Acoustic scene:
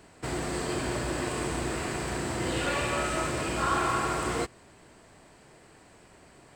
subway station